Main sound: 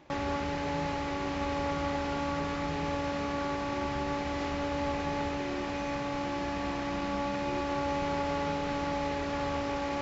fan